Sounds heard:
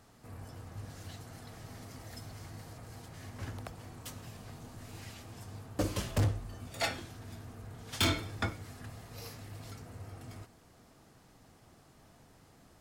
cutlery dishes, running water